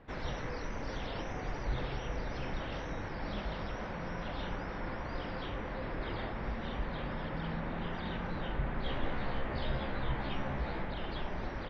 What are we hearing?
The dawn chorus as I recorded it on the 1st of May 2009 outside my parent's house. This is one of my few stereo recordings. I used to have a minidisc recorder with a cheep condenser microphone back then. I bought these cheep microphones from the UK. It was something like 20 pounds each. The sound quality was very decent for its price. I should buy a few to bring with me in Cyprus when I returned back. A typical dawn chorus for a Cypriot village near the capital with house sparrows, collared doves, swifts, gold finches etc.